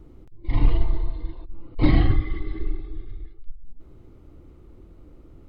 Some short growls used in my Zod2 recording.
beasts, creatures, growl, horror, monster, scary